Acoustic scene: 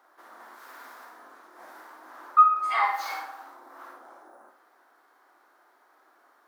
elevator